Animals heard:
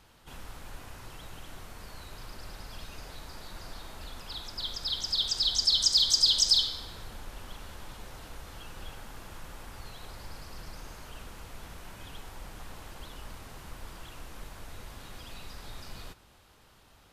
Black-throated Blue Warbler, Ovenbird, Red-eyed Vireo